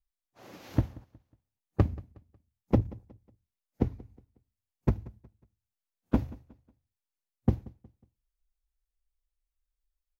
Pillow Hits
Hitting a pillow with another pillow
punch, kick, hits, pillow, impact, effects, hit